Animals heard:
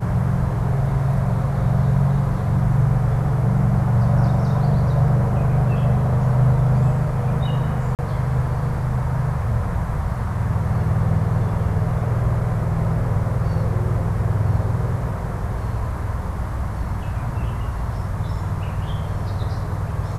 Gray Catbird, unidentified bird